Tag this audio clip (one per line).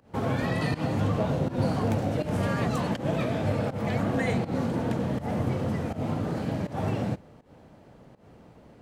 walla
Croatia
busy
city
people
street
external
traffic
Dubrovnik
bustle
crowd
surround
field-recording
mediterranian
noisy
ambience
4ch
tourist